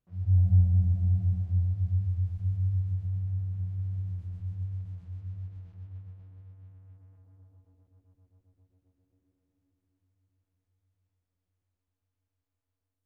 giant dog I
The original source of this sound is a record of a dog bark, transposed and heavily processed. A bit of crossover distortion gave it a "synthetic feeling". The sound was recorded with a Tascam DR100 and the processing was done with Audacity.